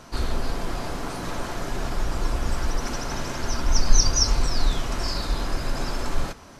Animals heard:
Rufous-collared Sparrow, Slate-throated Redstart